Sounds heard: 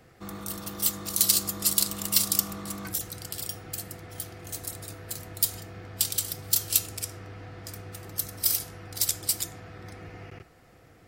cutlery dishes, microwave